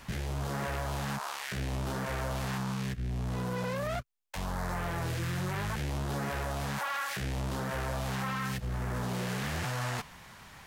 Bass an Synth
a bass and synth lead. made with reason samplers.
bass, fx, synth